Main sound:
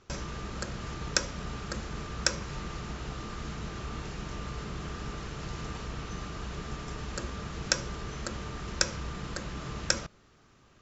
valve